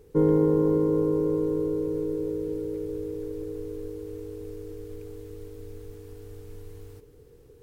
The next series of acoustic guitar chords recorded with B1 mic through UB802 mixer no processing into cool edit 96. File name indicates chord played.
acoustic, clean